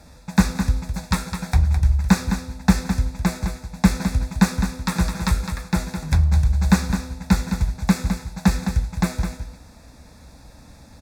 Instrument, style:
drum kit, neworleans